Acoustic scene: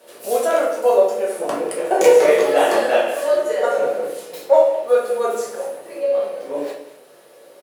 crowded indoor